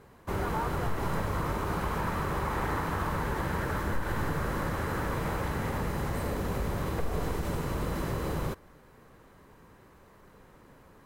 HLS273 Sirene Signal: Warnung
HLS273 Sirene von Hörmann. Aufgenommen in Köln-Niehl bei der Sirenenprobe vom 10.10.2015 im Raum Köln.
Signal: Warnung. Aufnahme über Kompressorfunktion verstärkt.
HLS273 mechanical Siren manuf. by Hörmann. Recorded in Cologne-Niehl at the big siren-testing in october 2015.
Signal: Warning. Recording was amplified using the compressor-function.
siren, civil, mechanical, raid, disaster, sirene, emergency, warning, signal, defense